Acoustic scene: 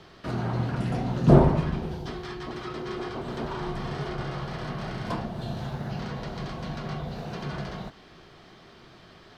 elevator